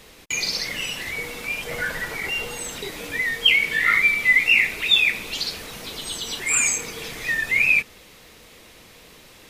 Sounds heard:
bird, wild animals, animal